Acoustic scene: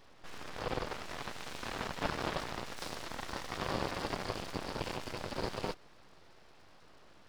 subway station